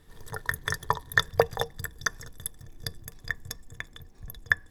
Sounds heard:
drip, sink (filling or washing), liquid, domestic sounds and home sounds